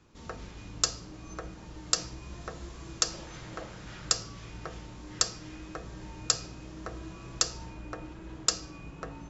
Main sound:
valve